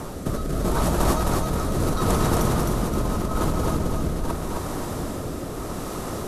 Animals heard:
Canada Goose